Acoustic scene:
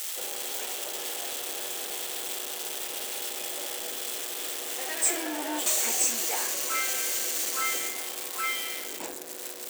subway